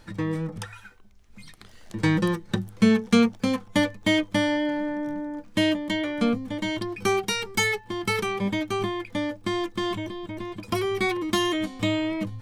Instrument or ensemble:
acoustic guitar